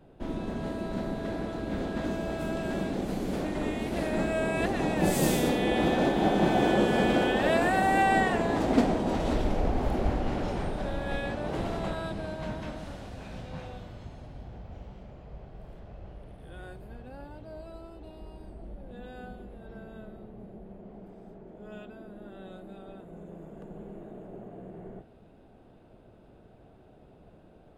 Singing with the station
A man singing with the sounds of the on coming train/ subway car, and mumbling along with the naturally amplified sound of the over head fluorescent lamps.